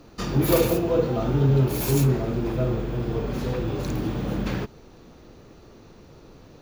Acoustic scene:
restaurant